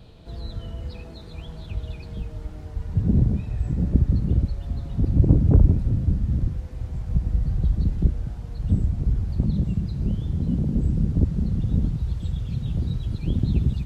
Field recording of last bit of tornado warning test on University of Central Arkansas campus, Conway. Occurs every Wednesday at noon. Mono recording.